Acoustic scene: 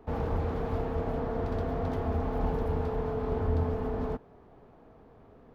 bus